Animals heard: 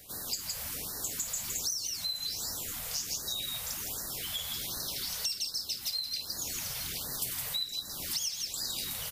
Speckled Mousebird, Tawny-flanked Prinia